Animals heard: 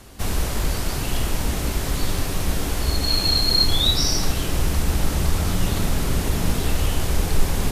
Black-throated Green Warbler, Red-eyed Vireo